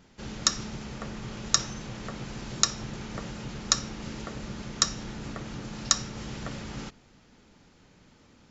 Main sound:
valve